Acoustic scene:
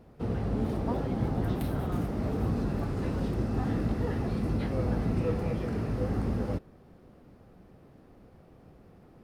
subway